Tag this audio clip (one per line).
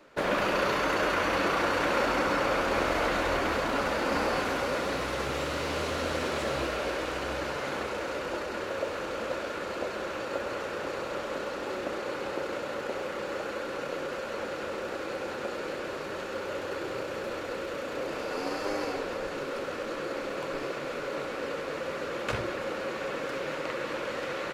bus
car
jam
moped
traffic